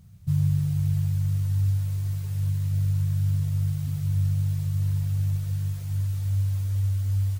Standard open D minor chord. Down strum. If any of these samples have any errors or faults, please tell me.